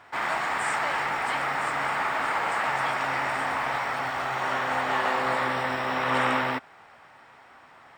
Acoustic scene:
street